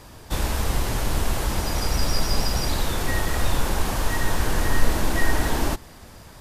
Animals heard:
Blue Jay, Yellow-rumped Warbler